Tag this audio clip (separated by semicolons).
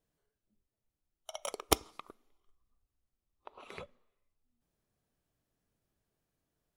close; closing; glass; glass-bottle; open; opening; pill-bottle; pills